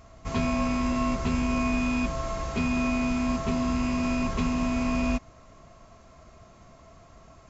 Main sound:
slide rail